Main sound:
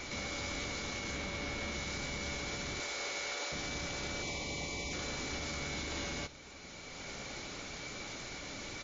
pump